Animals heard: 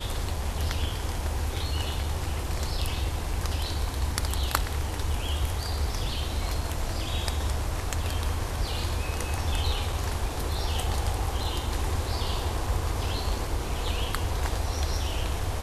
Eastern Wood-Pewee, Red-eyed Vireo, Tufted Titmouse